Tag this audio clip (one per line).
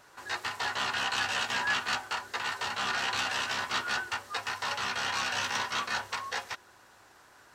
concrete
mixer-electricmachine-man
work